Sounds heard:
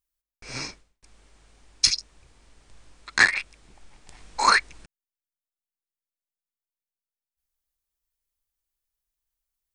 respiratory sounds